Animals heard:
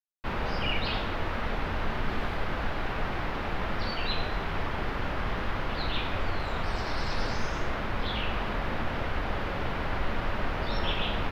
Black-throated Blue Warbler, Blackburnian Warbler, Red-eyed Vireo